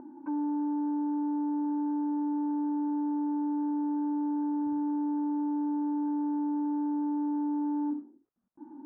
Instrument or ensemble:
renaissance organ